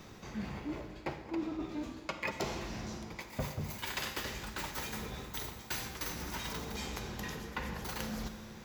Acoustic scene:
restaurant